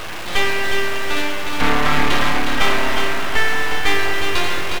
pianomotive (piano only)
A calm piano musical motive that can be used as a soundtrack. This version contains piano only.